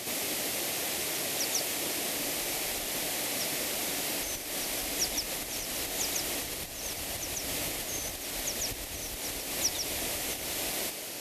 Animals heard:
American Pipit